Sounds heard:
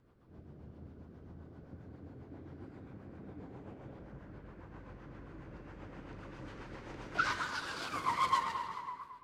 car, motor vehicle (road), vehicle